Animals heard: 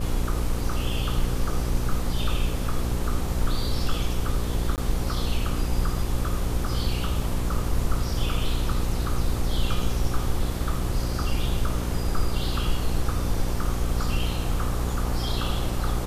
Black-capped Chickadee, Black-throated Green Warbler, Eastern Chipmunk, Ovenbird, Red-eyed Vireo